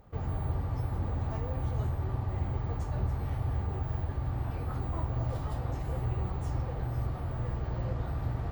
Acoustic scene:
bus